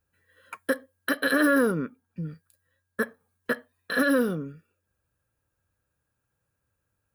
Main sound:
throat clearing